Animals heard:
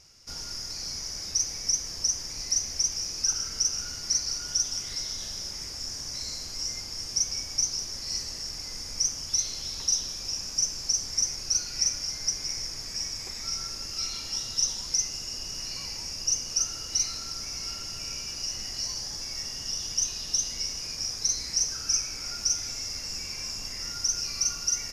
Dusky-capped Greenlet, Gray Antbird, Hauxwell's Thrush, Purple-throated Fruitcrow, Screaming Piha, White-crested Spadebill, White-throated Toucan